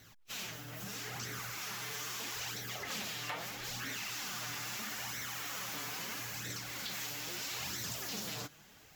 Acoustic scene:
restroom